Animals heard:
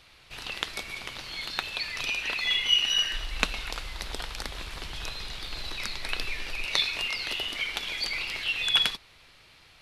Iiwi, Red-billed Leiothrix